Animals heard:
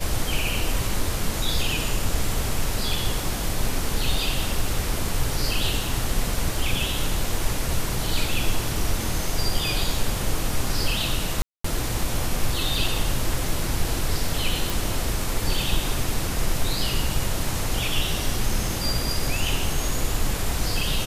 Black-throated Green Warbler, Red-eyed Vireo, Unknown